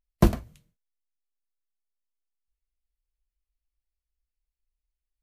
Varied hits on materials in my basement - cardboard boxes, a treadmill, wooden table, etc...most of the sounds from this pack were extracted from a recording of me striking said objects with my palm.
Because of proximity effect, I found some of these to be useful for the sound of an object hitting the ground.